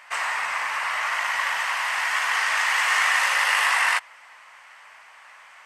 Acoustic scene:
street